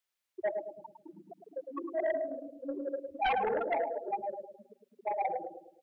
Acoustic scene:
subway station